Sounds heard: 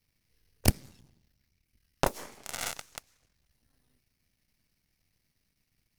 fireworks, explosion